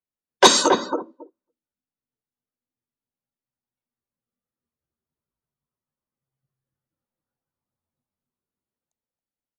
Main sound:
cough